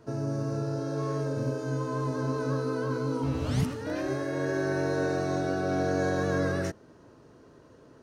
It was recorded on Cubase 5 with an AT2020 USB mic. There were about four vocal tracks
vocal harmony starting in F#. it builds up in stages and gets better towards the end. the chords are F#7, F7, A#, C#. i think it's 80bpm. apologies if not